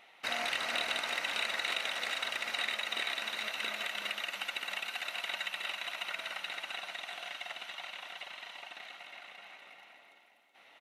Fein angle grinder 230mm (electric) turned on, running freely and slowing down.